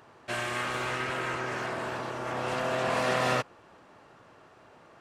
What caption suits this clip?
snowmobiles group pull away2
snowmobiles group pull away